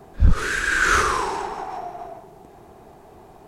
Woosh short
short woosh sound
beatbox, bfj2, dare-19, creative, hit